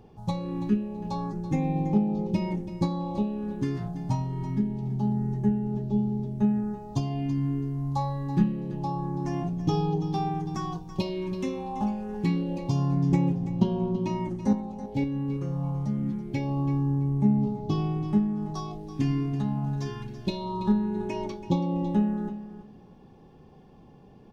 This is one of the first songs I learned on classical guitar. Thanks. :^)
Classical, Fernando, Guitar, Sor